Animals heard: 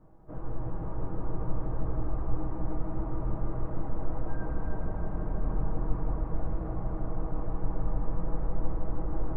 Blue Jay, Eastern Wood pewee